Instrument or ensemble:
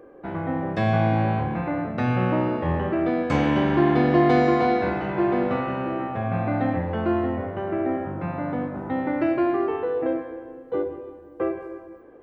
solo piano